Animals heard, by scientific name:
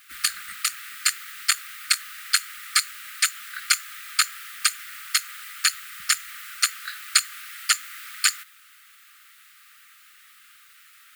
Eupholidoptera smyrnensis